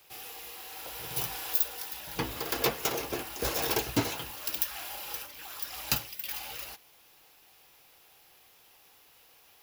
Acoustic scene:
kitchen